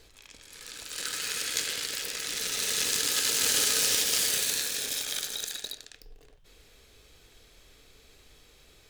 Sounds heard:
rattle (instrument), percussion, musical instrument, music